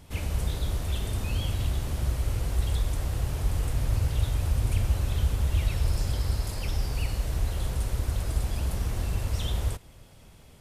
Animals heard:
Black-headed Grosbeak, Orange-crowned Warbler, Western Tanager